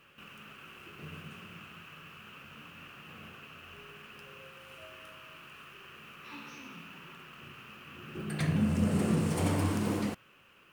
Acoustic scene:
elevator